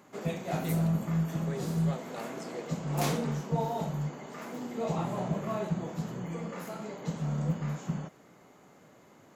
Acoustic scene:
cafe